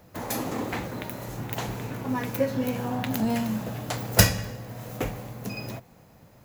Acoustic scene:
elevator